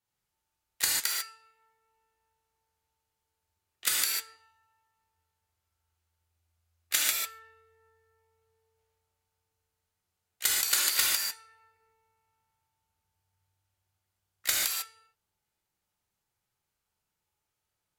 One of my Zapper lightguns, an accessory of the Nintendo Entertainment System. I tried to give a variety of trigger pulls.
Recorded with a CAD GXL2200 microphone.
nintendo, trigger